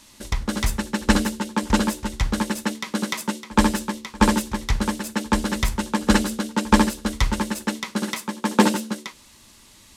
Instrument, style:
drum kit, latin